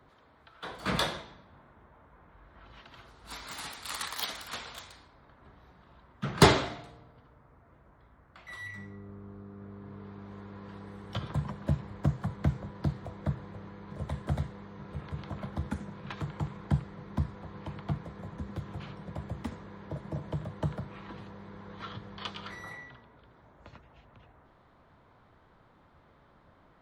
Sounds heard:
keyboard typing, microwave